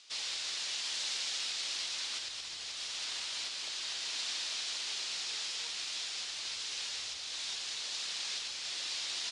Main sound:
wind